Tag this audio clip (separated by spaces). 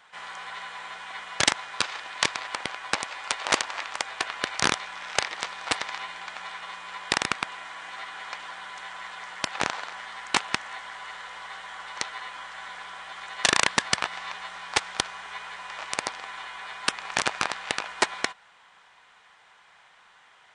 electronic noise radio shortwave static vlf